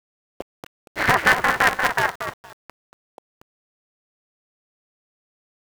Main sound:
laughter